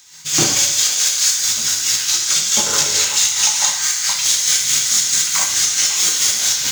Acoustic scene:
kitchen